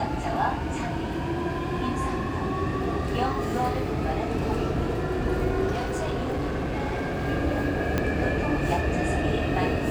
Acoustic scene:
subway